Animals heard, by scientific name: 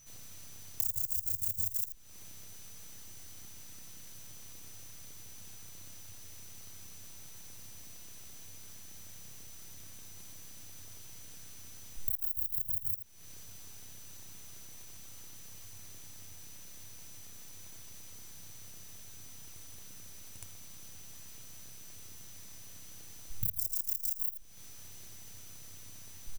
Modestana ebneri